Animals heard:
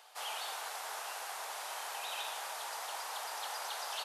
Ovenbird, Red-eyed Vireo